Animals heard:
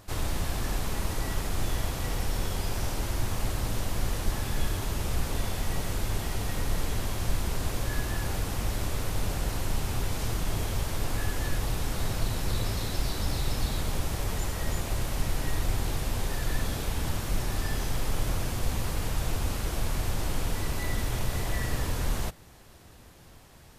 Black-throated Green Warbler, Blue Jay, Ovenbird